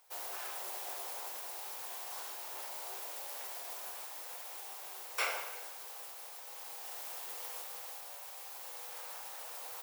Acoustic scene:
elevator